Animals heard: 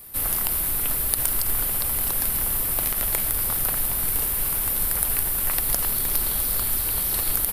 Ovenbird